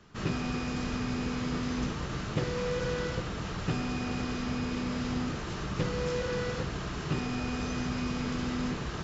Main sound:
slide rail